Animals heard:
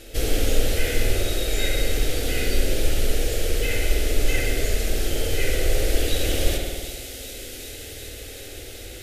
White-breasted Nuthatch, White-throated Sparrow